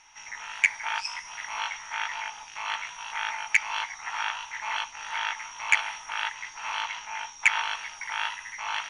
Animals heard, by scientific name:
Dendropsophus minutus, Pithecopus azureus, Scinax fuscovarius